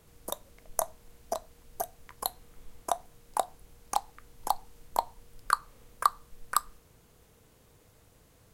Using my tongue to create clicking sounds in my mouth. Recorded using Zoom H4N.